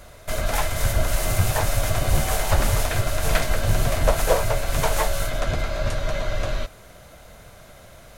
train, toilet, wash, Moscow to Voronezh
WC (toilet) interior washing sounds
rail, rail-road, railroad, railway, train, wagon